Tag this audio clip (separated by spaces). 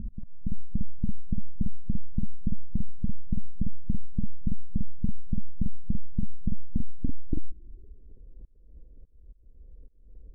abstract click dance digital effect electric electronic freaky future fx glitch ground-loop lo-fi loop noise sci-fi sfx sound soundeffect strange weird